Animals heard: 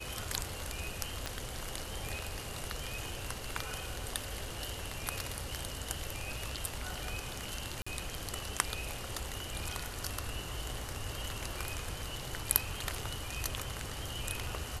Canada Goose